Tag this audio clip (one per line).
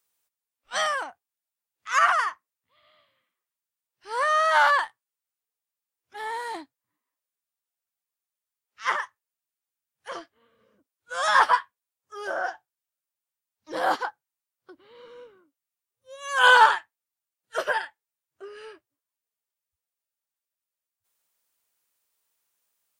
acting
actor
anime
attack
battle
combat
conversation
female
fight
fighter
fighting
girl
military
soldier
voice
voice-acting
war